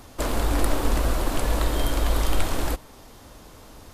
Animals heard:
Hermit Thrush